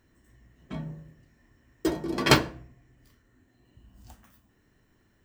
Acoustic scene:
kitchen